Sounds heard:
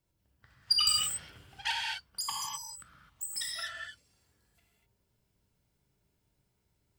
squeak